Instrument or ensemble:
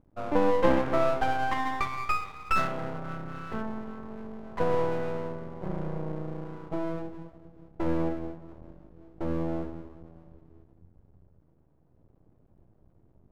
solo piano